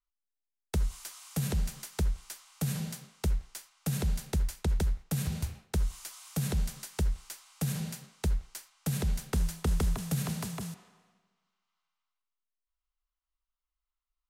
96 Bpm DIY Synthwave Drum Loop
100% synthesised '80s' drum loop that I made using mostly 'Drumaxx' plugin from FL Studio and it's native plugins (:
Kick, Retrowave, Snare